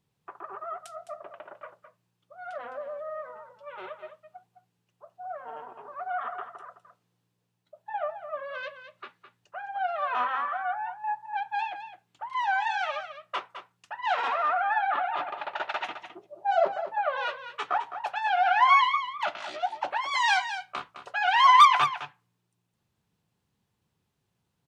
Dolphin Song 1
I accientally discovered this sound when I was erasing a whiteboard with my finger. I immediately hooked up my SM-57 and ran my finger over the whiteboard at various speeds for a couple minutes to get the sound we have here. I didn't add any reverb or other effects to the sound so people could do there own thing with it, so it's a little dry right now. But it'll dress up nicely I think.
ambient, dolphin, environment, r2-d2, r2d2, space, squeak, squeal, synth, texture, whale